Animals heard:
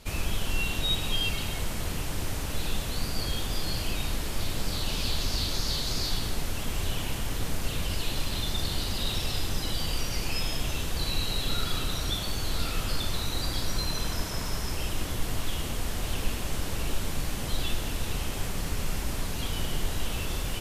American Crow, Eastern Wood pewee, Hermit Thrush, Ovenbird, Red-eyed Vireo, Scarlet Tanager, Winter Wren